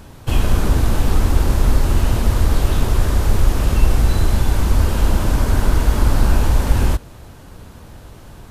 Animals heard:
Hermit Thrush, Red-eyed Vireo